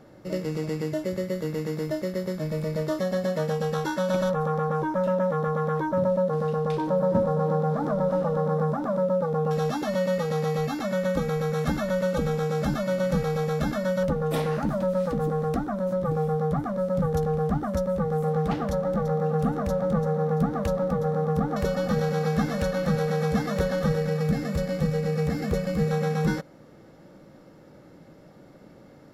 Testing Dato DUO
Testing the electronic music instrument Dato DUO in the Musikinstrumenten Museum (Berlin). Recorded on July 17, 2018, with a Zoom H1 Handy Recorder.
electronic, improvisation, techno, dato-duo